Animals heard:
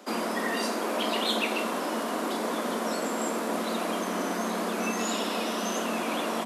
Gray Catbird